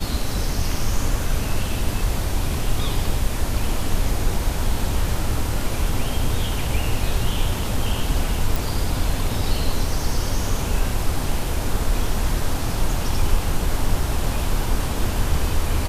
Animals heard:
American Robin, Black-throated Blue Warbler, Yellow-bellied Sapsucker